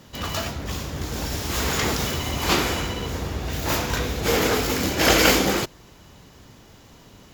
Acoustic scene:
residential area